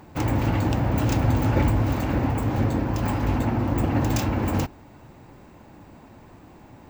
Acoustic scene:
bus